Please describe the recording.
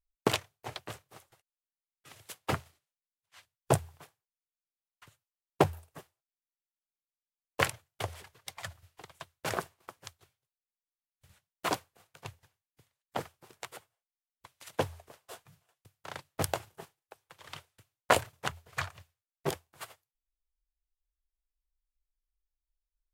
soft impact
sound made by dropping a hoody knotted and tightened into a ball being dropped on a couch, carpet floor and a pillow
dispose, drop, fabric, foley, garbage, ground, hit, impact, pillow, rubbish, soft, textile, thud